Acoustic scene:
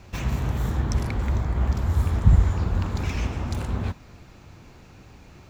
park